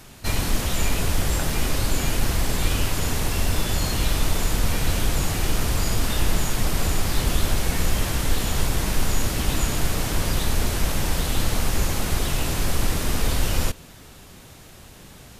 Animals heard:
Black-throated Green Warbler, Golden-crowned Kinglet, Hermit Thrush, Red-breasted Nuthatch, Red-eyed Vireo